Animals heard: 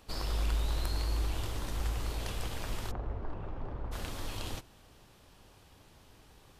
Eastern Wood pewee, Red-eyed Vireo